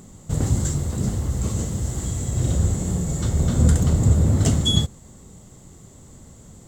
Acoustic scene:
bus